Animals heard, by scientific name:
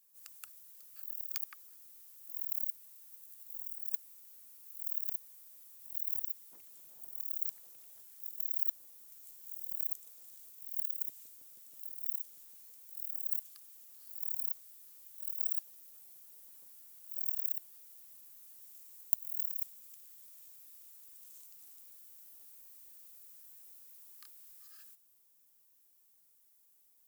Baetica ustulata